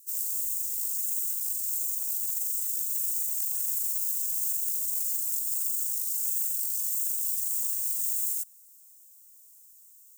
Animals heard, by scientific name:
Stauroderus scalaris